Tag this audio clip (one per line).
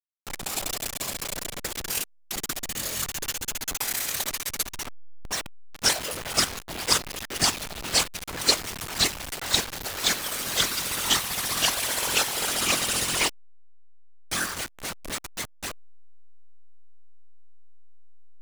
digital
electronic
freaky
glitch
lo-fi
modulation
noise
sci-fi
sound-design
strange
warp
weird